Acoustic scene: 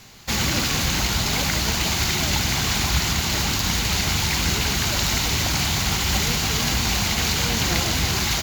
park